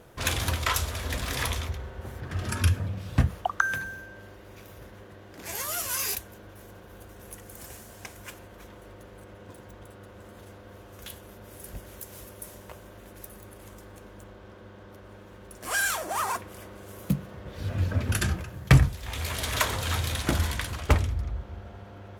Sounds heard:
phone ringing, wardrobe drawer open close